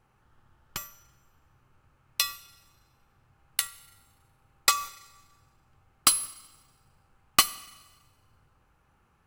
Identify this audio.
Hitting a metal trowel. (Suggested use: cut and paste sounds you like and create a beat)
clang, clank, hit, impact, metal, metallic, percussion, percussive, strike, ting, trowel